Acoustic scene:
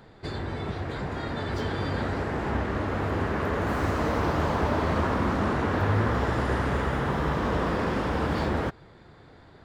street